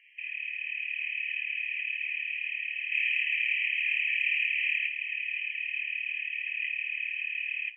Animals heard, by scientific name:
Oecanthus latipennis